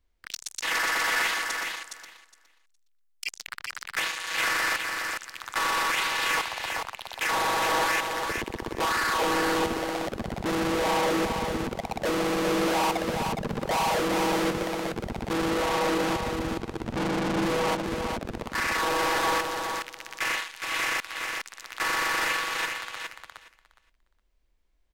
A truly horrible collection of spitting growling electronic noises. Part of my Electronica pack.
120bpm, drum, electro, electronic, electronica, music, noise, percussion, processed, rhythmic, synth